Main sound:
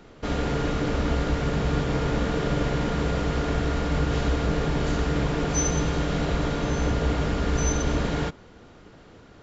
fan